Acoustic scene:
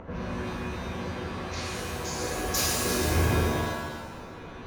elevator